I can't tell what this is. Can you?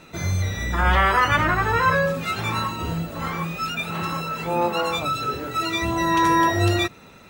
Orchestra Pit Perspective Intrument Tinkering 02
These are a collection of sounds I took from a recent opera recording. For obvious reasons I could not upload any of the actual performance but I have here some recordings of tuning and audience from the microphones placed in the pit.
With placements limited and under instruction not to have any visible, I had to place these fairly discreetly without suspending the mic's. I used two omni DPA 4090 as a spaced pair around 3 foot above the conductor, and an AKG 414 on a cardioid pickup to the rear.
instruments, locationsound, orchestra, theatre